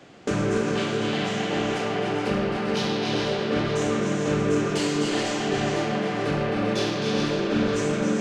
120 Bold plucks in fume
a processed rhythm loop accident